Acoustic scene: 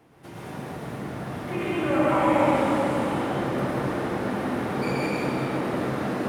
subway station